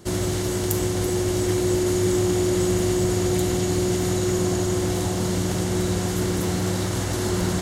Recorded outside my window with my new Zoom IQ7 with IPhone SE2020. Bells of the Benedictine Abbey a few blocks away ring, then bells from another church join in. A few seconds after they stop you can hear some sort of mobile machinery approaching in the distance, and cars going by in the distance.
Atchison, bells, bird, blue-jay, church-bells, field-recording, small-town